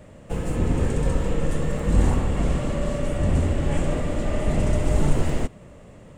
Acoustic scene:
subway